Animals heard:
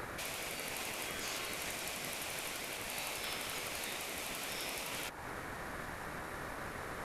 Wood Thrush